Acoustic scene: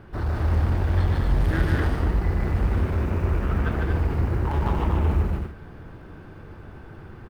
street